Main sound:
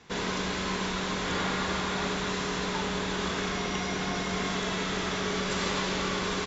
pump